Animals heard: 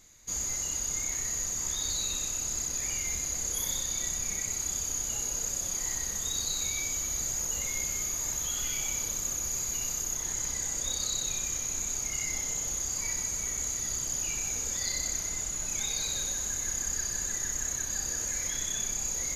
Buff-throated Woodcreeper, Goeldi's Antbird, Hauxwell's Thrush, Piratic Flycatcher, Spix's Guan